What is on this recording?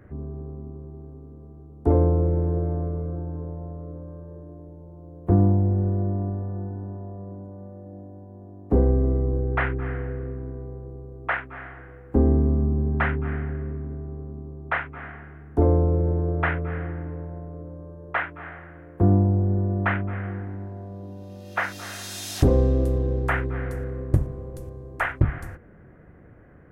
Chill Lofi piano music
An experimental Lofi piece written by me and ChatGPT. I mostly did the drum work and the mixing while ChatGPT did the piano. This song is scanned and no match was found so working with ChatGPT was certainly interesting!
Made with FL studio 21.
Chill, loop, piano, drum-loop, chords, rhythm, drums, Lofi, 70-bpm, beat